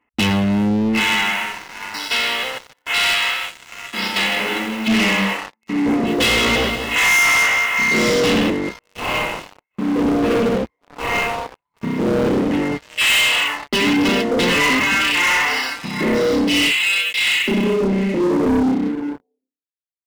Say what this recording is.
mangled guitars 1
Guitar tracked thru multiple fx recorded in logic 8 with a sm 57
distorted, guitars, mangled, processed, strange